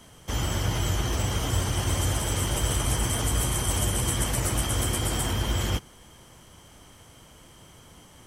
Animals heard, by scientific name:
Microcentrum rhombifolium